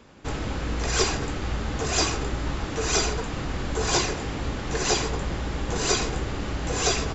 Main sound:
slide rail